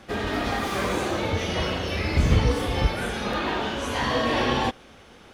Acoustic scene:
crowded indoor